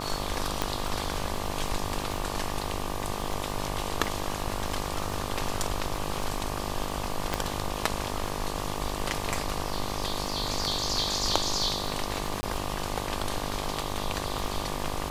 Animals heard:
Black-throated Green Warbler, Ovenbird